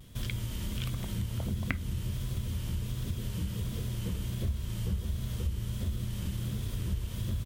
Sharp object flipping through the air